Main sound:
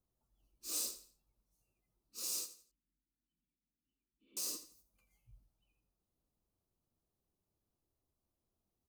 sniff